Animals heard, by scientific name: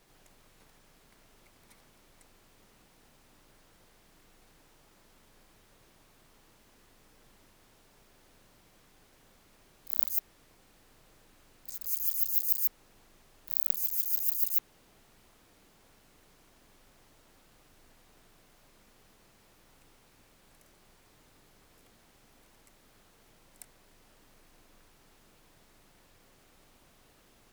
Parnassiana gionica